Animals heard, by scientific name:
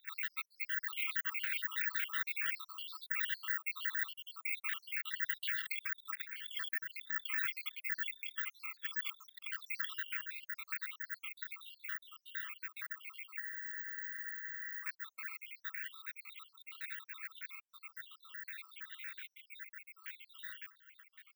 Teleogryllus commodus